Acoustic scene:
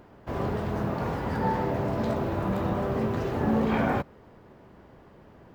crowded indoor